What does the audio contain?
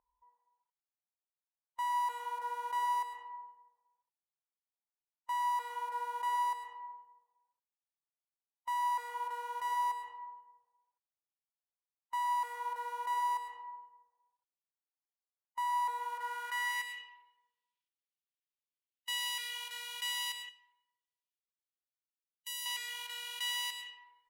Heart Monitor Beep Loop
Heart Rate Monitor Beep Loop. I created this 10-minute sound based on a hospital Heart Rate Monitor machine, for people who find this sound relaxing. In my studio, using a KORG X-50 Synthesiser I have matched the frequency of the tones and the timing and texture of the sound as closely as I could to a real heart rate monitor machine. Use headphones and immerse into a tranquil state of consciousness as your brain entrains with this sound. Helps to lower heart rate and blood pressure, promotes a relaxed state.
Beat, Calming, Relaxing